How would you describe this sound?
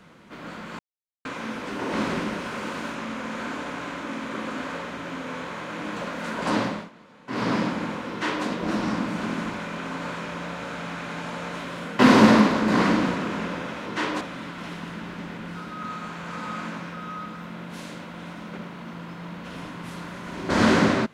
Garbage Truck 01
waste management truck empties dumpster early morning
management, basura, waste, truck, Garbage